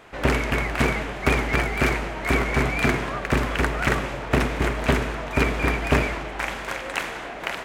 11 setembre 2021 drama in inde independencia visca la terra lliure els segadors
segadors, inde, visca, terra, els, 11, lliure, setembre, independencia, la, 2021